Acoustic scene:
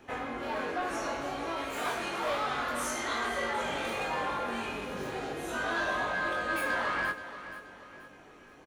crowded indoor